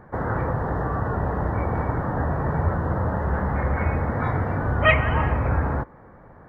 45 seconds near railway station
45 seconds of sound, recorded near the Vladimir central station (Russia).
central, rail, station, railway, railway-station, city, trains